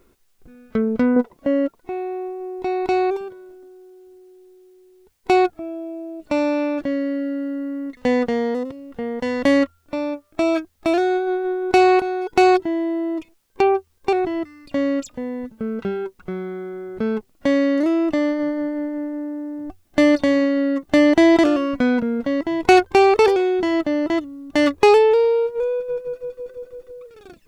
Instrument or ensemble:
acoustic guitar